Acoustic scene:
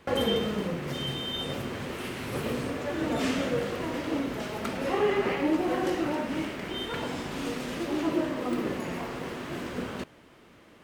subway station